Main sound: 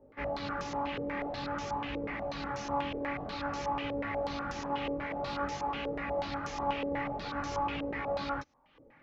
fan